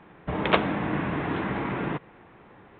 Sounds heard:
window open close